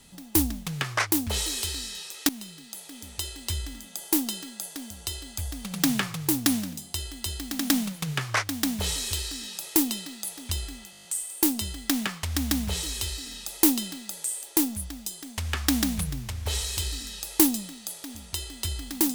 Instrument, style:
drum kit, afrocuban